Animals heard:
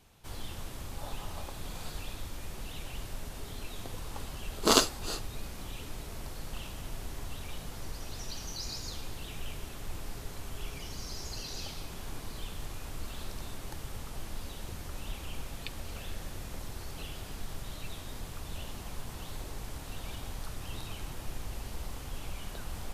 Chestnut-sided Warbler, Red-eyed Vireo